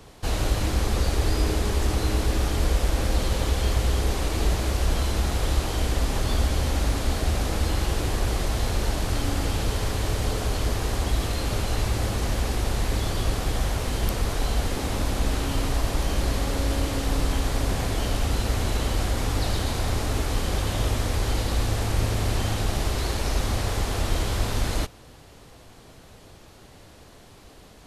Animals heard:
American Goldfinch